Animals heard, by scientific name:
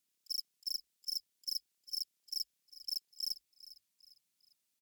Gryllus campestris